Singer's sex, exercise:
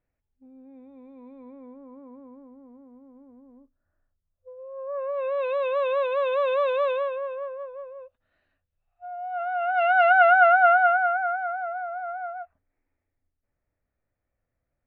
female, long tones